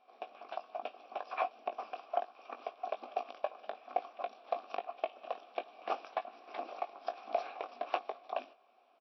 Crazy Run
This is a sequence I created for my podcast. It is a male running through a crazy maze. Sounds used are breathing, running, chains, whistle, explosion, fall and a spat. I have a version with train noise in the background.
running, crazy-run, human-male-running, fast-running